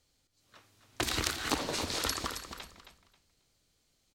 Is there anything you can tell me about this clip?
03 crash into a crate
Cat crashing into a crate